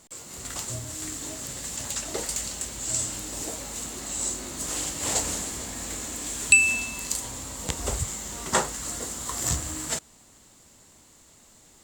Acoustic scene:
kitchen